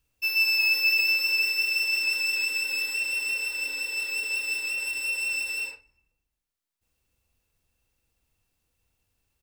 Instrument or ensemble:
violin